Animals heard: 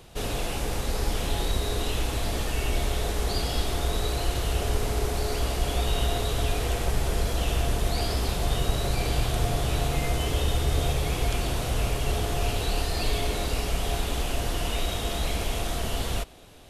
Eastern Wood-Pewee, Red-eyed Vireo, Wood Thrush